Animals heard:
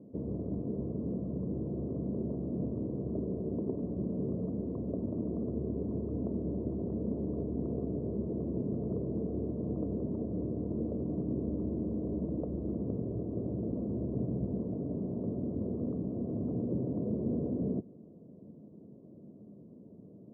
Wood Thrush